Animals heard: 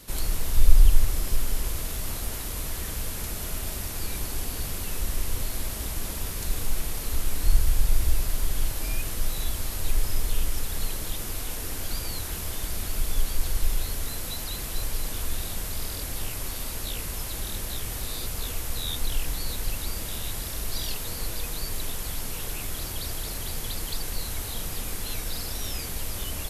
Eurasian Skylark, Hawaii Amakihi